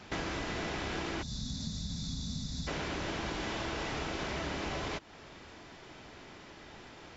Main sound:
fan